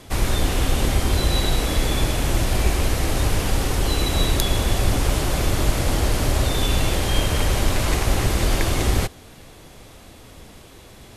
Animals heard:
Black-capped Chickadee